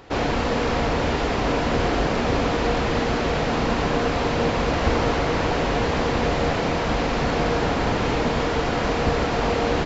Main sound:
fan